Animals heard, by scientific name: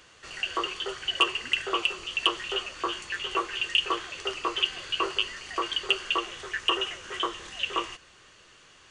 Boana faber, Elachistocleis bicolor, Leptodactylus latrans, Physalaemus cuvieri, Scinax perereca, Sphaenorhynchus surdus